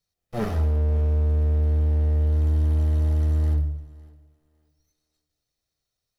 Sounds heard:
musical instrument, music